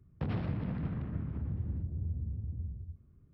Compressed Nova Sound Galaxy Bomb Explosion Boom Rumble FX - Nova Sound
5, 7, 8, 8-bit, 8bit, Arms, Bombs, Cyber, Dark, Digi, Digital, Explosive, Fire, Firearms, Flames, Gunner, Guns, Nova, Shoot, Shooter, Shot, Shotting, Sound, Weapons, bit, bits